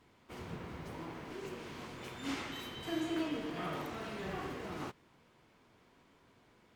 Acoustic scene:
subway station